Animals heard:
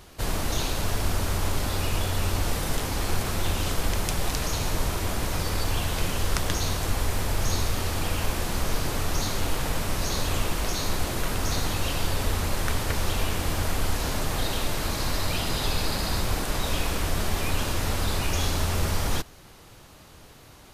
Least Flycatcher, Pine Warbler, Red-eyed Vireo